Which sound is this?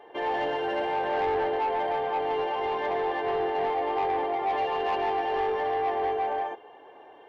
A luscious pad/atmosphere perfect for use in soundtrack/scoring, chillwave, liquid funk, dnb, house/progressive, breakbeats, trance, rnb, indie, synthpop, electro, ambient, IDM, downtempo etc.
130, progressive, expansive, evolving, soundscape, 130-bpm, liquid, house, morphing, reverb, dreamy, luscious, long, wide, effects, pad, atmosphere, melodic, ambience